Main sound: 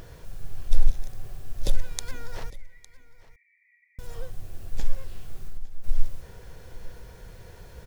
mosquito